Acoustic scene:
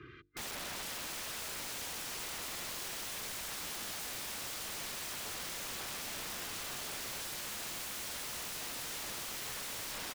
subway station